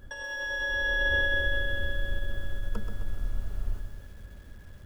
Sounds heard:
keyboard (musical), musical instrument, music